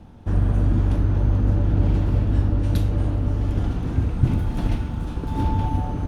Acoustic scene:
bus